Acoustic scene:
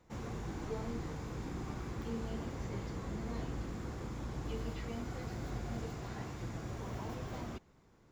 subway